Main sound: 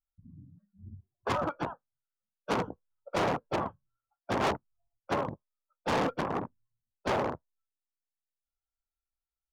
cough